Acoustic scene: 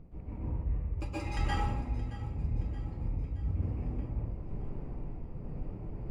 residential area